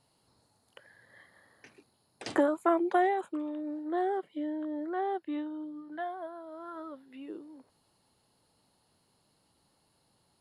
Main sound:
sigh